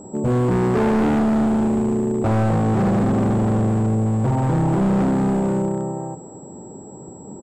Piano loops 040 octave down short loop 120 bpm
120, 120bpm, loop, music, Piano, reverb, samples, simple, simplesamples